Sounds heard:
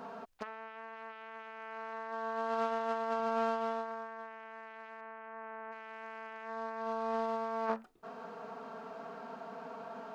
trumpet, brass instrument, musical instrument, music